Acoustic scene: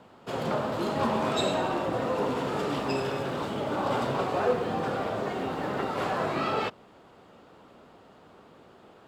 crowded indoor